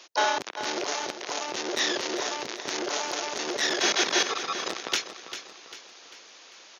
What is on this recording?
casio ct-395 circuit bent